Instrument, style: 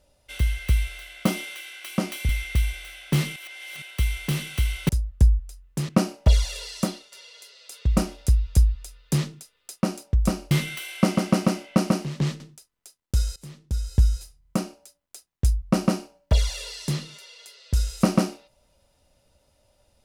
drum kit, rock